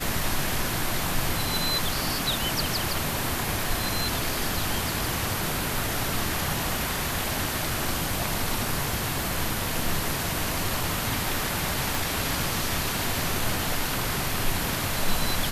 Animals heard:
White-crowned Sparrow